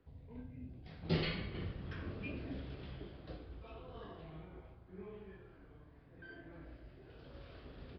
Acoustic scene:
elevator